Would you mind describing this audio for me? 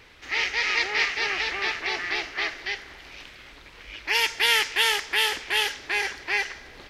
North Yorks Mallard Frenzy
A binaural recording of Mallard ducks at a fishing lake in the wilds of North Yorkshire (near Helmsley). There is an unexpected Pheasant 'take-off' at 1:24.
Recorded using a home-made pair of Primo EM172 binaural mics into a Zoom H2.n.
ambiance, binaural, duck, field-recording, Mallard, North-Yorkshire, Primo-EM172, Zoom-H2n